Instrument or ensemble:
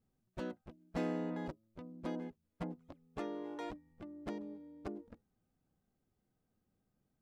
acoustic guitar